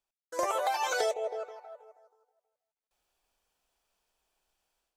explosion beep kick game gamesound click levelUp adventure bleep sfx application startup clicks event